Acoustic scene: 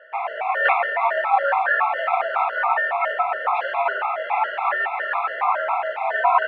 cafe